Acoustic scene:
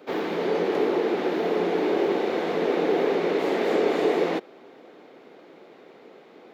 subway